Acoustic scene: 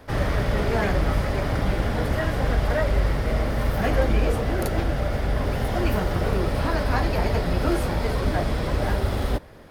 bus